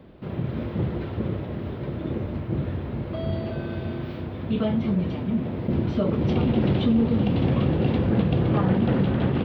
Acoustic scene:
bus